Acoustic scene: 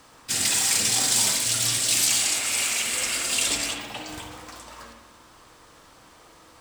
kitchen